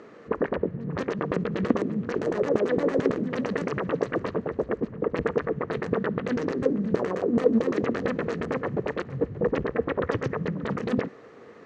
generative modular acid line sequenced with my own custom script that is specialized for non-quantized sort of strings of notes. I mangled the envelope quite a bit though so it just sounds more swingy than anything I guess. Not sure what the BPM would be. Would be better if it were cut up for one-shot sounds maybe